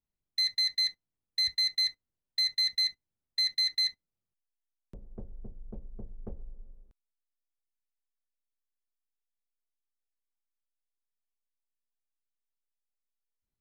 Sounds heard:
phone ringing